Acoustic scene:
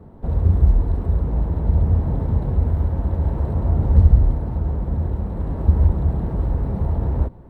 car